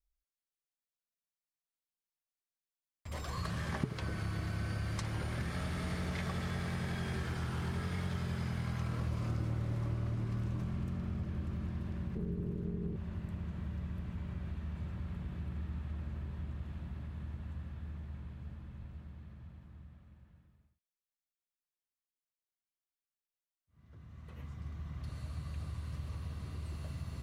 auto Prius ext engine pull up idle stop long shut off start pull away slow various pieces
auto, away, engine, ext, idle, long, off, Prius, pull, shut, slow, start, stop, up